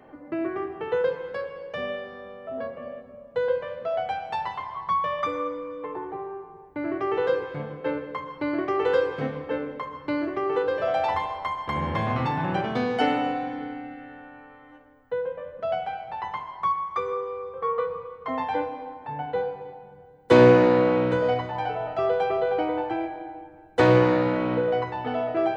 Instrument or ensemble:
solo piano